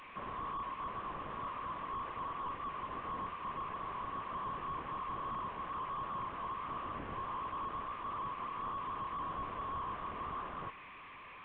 cicadas long
There was a giant swarm of cicadas, and I recorded them. You can hear the individual ones that are close in the background of millions of ones in the distance.
bugs, cicadas, insects, tone